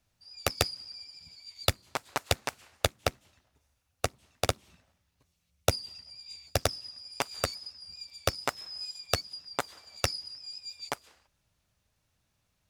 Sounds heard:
fireworks, explosion